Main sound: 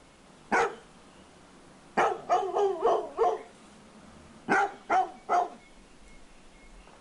dog bark